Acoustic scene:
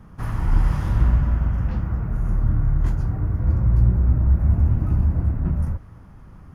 bus